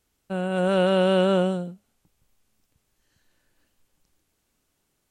Open and close dry
atist, free, frre, help, idee, song, vocals